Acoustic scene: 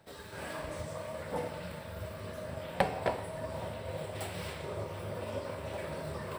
restroom